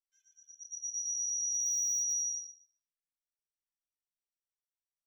microphone feedback7
A Blue Yeti microphone fed back through a laptop speaker. Microphone held real close to invoke feedback. Sample 3 of 3, normal (high) pitch.
feedback, harsh, microphone, noise, oscillating, squeal